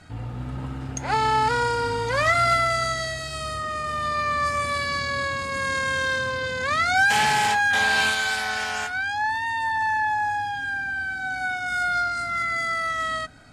Fire Truck w-Siren & Air Horn
sirens, horn, fire, emergency, firetruck, fire-truck, police, 911, ambulance, alarm, siren